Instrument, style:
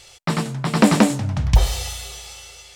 drum kit, soul